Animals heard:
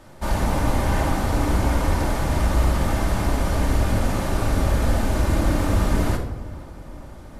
Wood Duck